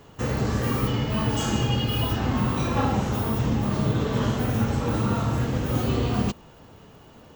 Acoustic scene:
crowded indoor